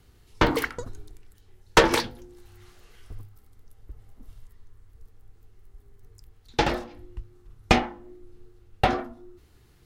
Bucket Full of water on hard surface hit Close
Bucket, water, hit